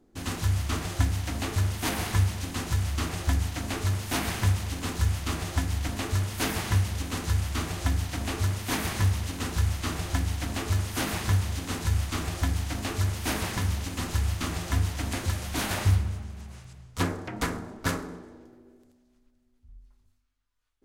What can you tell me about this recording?
A short take of live percussions which i recorded in Logic pro for my own music production,I just thought i share it with you people. I,ll be sending more if i get feedback from you guys out there. Oh, the tempo is 105bpm
rhythm, BassDarbuka, etc, Deffs, Bendir, percussion, shaker